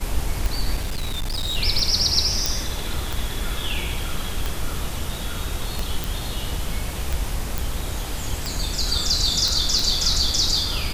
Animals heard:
Black-and-white Warbler, Black-throated Blue Warbler, Hairy Woodpecker, Ovenbird, Pine Warbler, Veery